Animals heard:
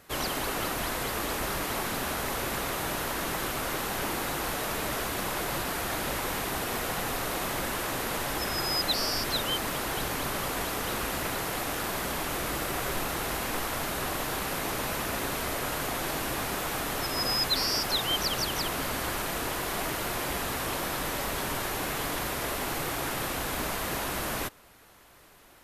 American Pipit, White-crowned Sparrow